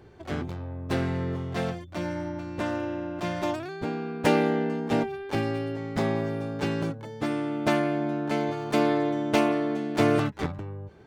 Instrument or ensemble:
acoustic guitar